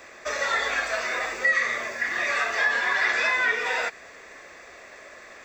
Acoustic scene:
crowded indoor